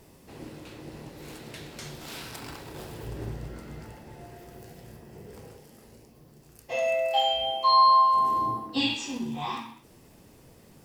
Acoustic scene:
elevator